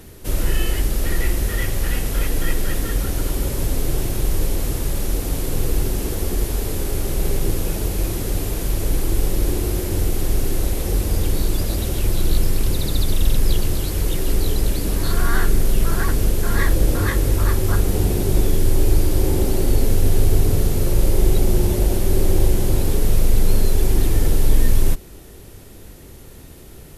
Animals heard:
Erckel's Francolin, Eurasian Skylark